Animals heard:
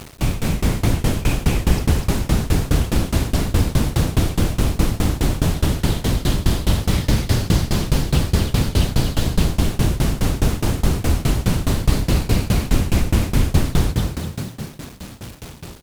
Chestnut-sided Warbler, Ovenbird, Pine Warbler, Rose-breasted Grosbeak, Veery